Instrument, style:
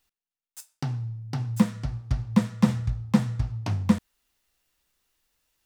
drum kit, rock